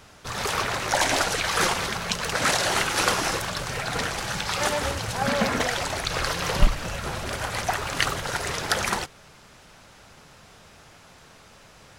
Ocean Sample
About third of the way through a group of people walked by and they can be heard talking for a few seconds. It was done with my SM57 plugged straight into my laptop.
ambient, relaxing